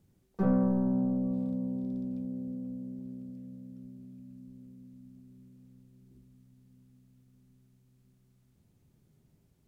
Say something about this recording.
harp chords
Me playing a C chord and F chord